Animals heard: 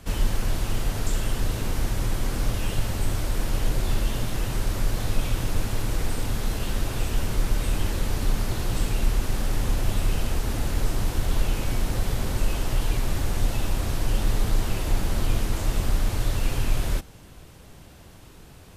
Ovenbird, Red-eyed Vireo